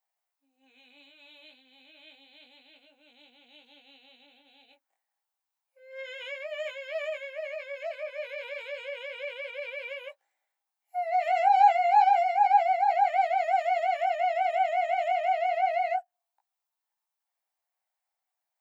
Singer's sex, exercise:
female, long tones